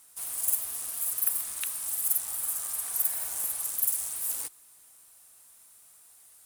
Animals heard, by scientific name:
Pholidoptera griseoaptera